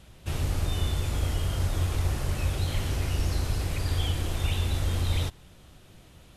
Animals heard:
Black-capped Chickadee, Gray Catbird